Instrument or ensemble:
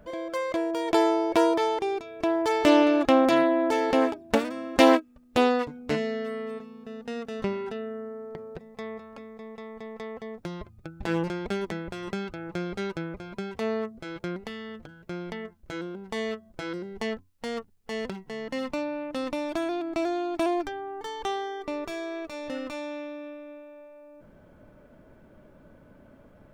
acoustic guitar